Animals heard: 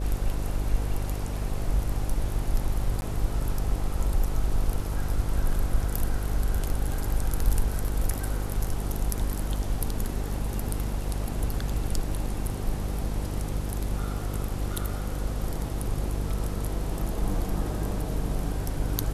American Crow